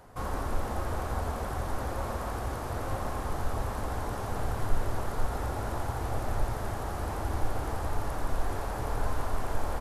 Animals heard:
Canada Goose